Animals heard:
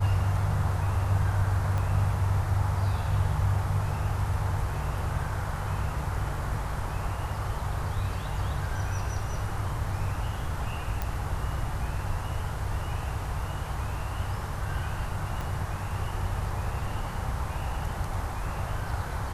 American Goldfinch